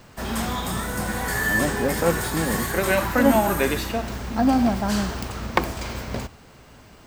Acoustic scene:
restaurant